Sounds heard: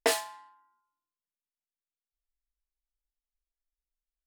snare drum, drum, percussion, musical instrument, music